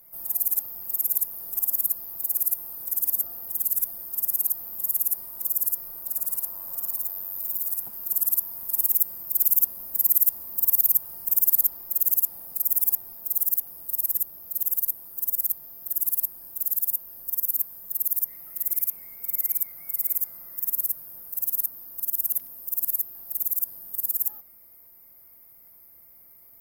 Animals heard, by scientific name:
Platycleis sabulosa